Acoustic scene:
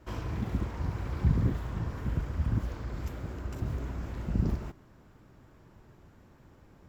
street